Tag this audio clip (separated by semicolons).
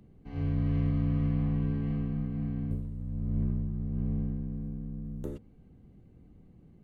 ride; rumbling; stereo; cymbal; drone; ambient; crash